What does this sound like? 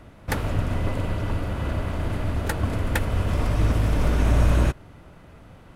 03.08.2011: fourth day of the research project about truck drivers culture. On the way to weight truck loaded with blackcurrant. From the field to some agro-company.